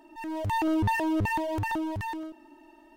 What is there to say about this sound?
Generated in SFXR, this sample resembles an ambulance siren.
sample, SFXR, bit, 8